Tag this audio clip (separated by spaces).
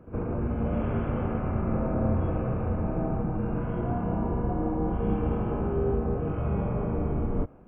dark horror mysterious Mystery Suspenseful swelling tense tension Thriller